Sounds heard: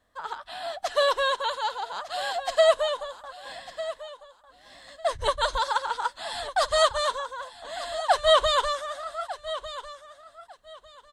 laughter, human voice